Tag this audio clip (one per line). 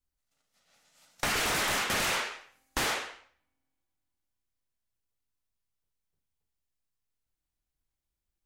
shot
gun
burst
fire
single
loud